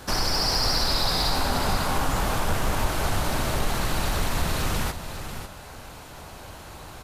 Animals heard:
Dark-eyed Junco, Pine Warbler